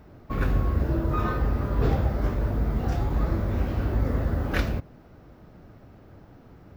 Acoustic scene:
residential area